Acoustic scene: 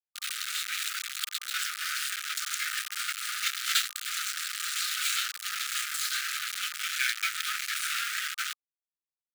restaurant